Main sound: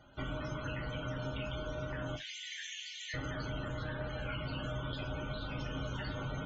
pump